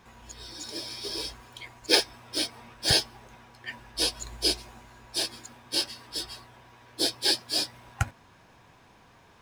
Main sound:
sniff